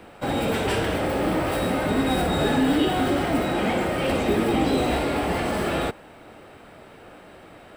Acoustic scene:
subway station